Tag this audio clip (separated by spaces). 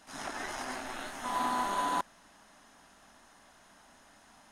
analogic radio tunning whistle